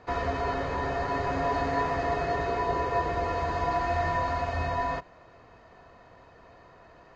Day 6.
A mix of various sounds by JimiMod, utterly mangled and mashed together to create a trip down psychedelia's lonliest highway. Metal style. Random phrases shouted halfway through (at the beginning, at 3:00 and around 7:09).
Man this is long. Pure- 9 minutes and 57 seconds. All of it is worth a listen.
Uses these samples:
The bottles and cans idea was from a message JimiMod sent me- thanks, I didn't think I'd need it back then but now I realised I do.
Edited in Audacity.
This is a part of the 50 users, 50 days series I am running until 19th August- read all about it here.